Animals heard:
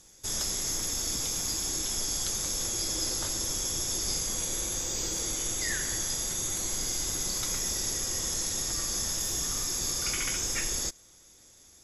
Buff-throated Woodcreeper, Collared Forest-Falcon, unidentified bird